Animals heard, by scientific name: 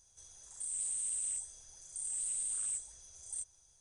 Leptodactylus notoaktites, Phyllomedusa distincta